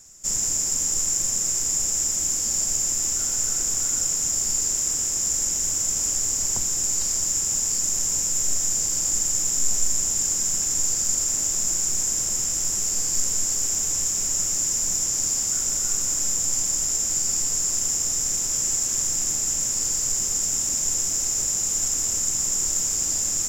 Stereo field recording taken at 6:30PM deep in the woods of rural North Carolina on the eastern seaboard of the United States. Largely free of human sounds.